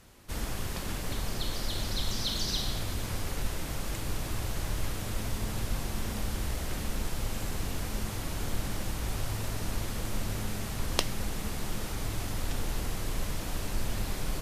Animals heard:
Ovenbird